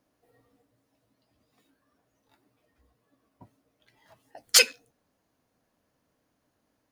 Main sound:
sneeze